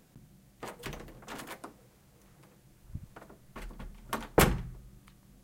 Recorded with a black Sony IC digital voice recorder.